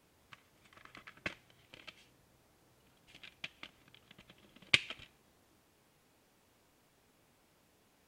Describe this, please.
Opening a CD case
case, cd, close, compact, disc, open